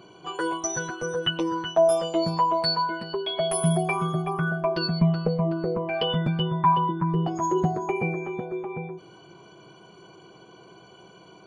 Electro sample.
Created with a sequencer,
I composed the MIDI track.
Date : 2011/05/17
Location: Cesena, Italy.
electro, electronic, music, sample